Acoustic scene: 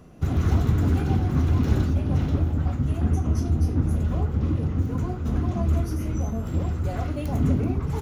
bus